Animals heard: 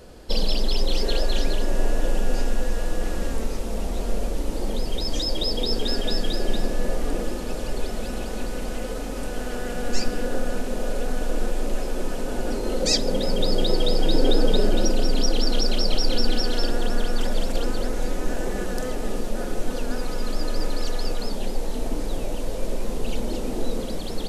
Hawaii Amakihi, House Finch, Warbling White-eye